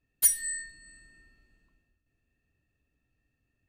struck tablespoon 1
struck the back side of a metal tablespoon with another spoon, and let it ring.